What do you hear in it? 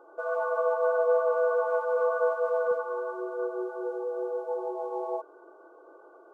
A cold pad. A complex chord transposed down 4 times.
123bpm